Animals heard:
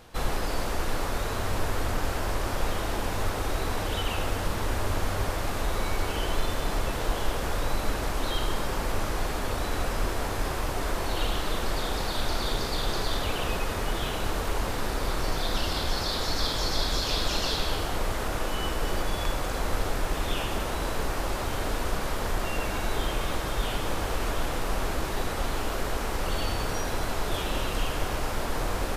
Eastern Wood pewee, Hermit Thrush, Ovenbird, Red-eyed Vireo